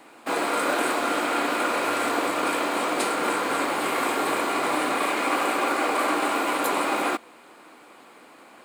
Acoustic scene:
subway